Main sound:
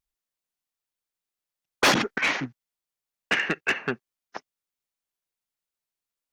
cough